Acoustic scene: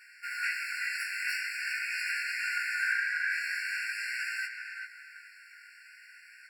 cafe